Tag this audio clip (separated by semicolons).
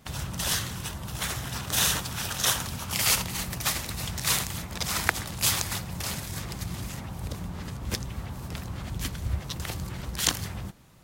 footsteps; hum; leaves; generator; fall; walk; walking; autumn; sidewalk